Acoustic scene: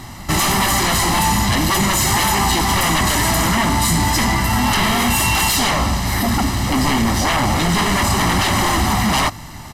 restaurant